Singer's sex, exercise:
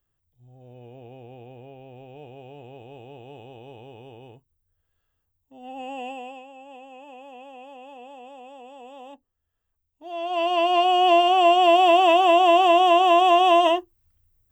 male, long tones